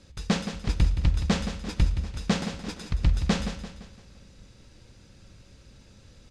guigui loop 1 120bpm
Basic loop with reverb and delay
120 bpm